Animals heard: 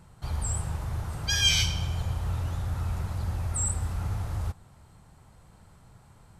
Blue Jay, White-throated Sparrow